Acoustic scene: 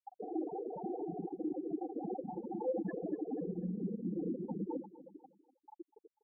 subway